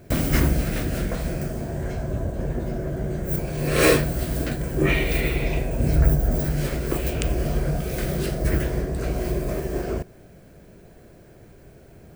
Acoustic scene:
elevator